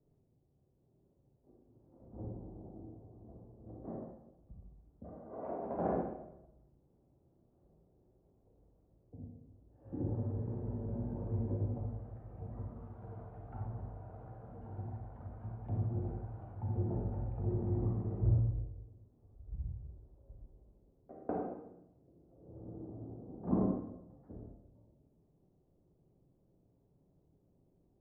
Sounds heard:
cutlery dishes, running water, wardrobe drawer open close